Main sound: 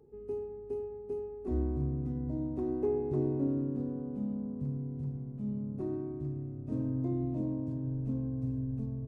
piano